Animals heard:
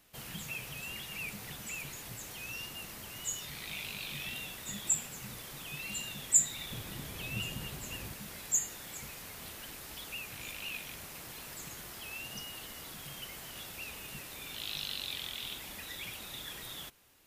Mariqua Sunbird, Yellow-breasted Apalis